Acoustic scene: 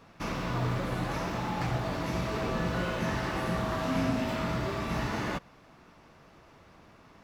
cafe